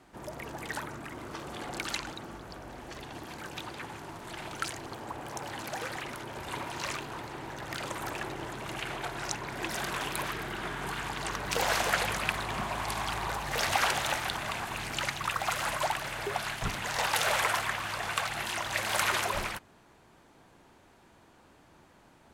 soft waves, traffic noise in background. Shure WL183 into Fel preamp, Olympus LS10 recorder. Bomarsund, Aland Island